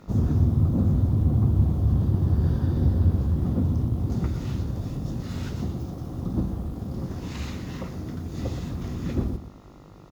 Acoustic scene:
car